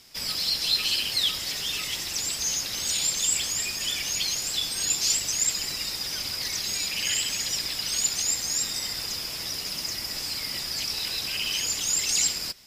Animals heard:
Red-cheeked Cordonbleu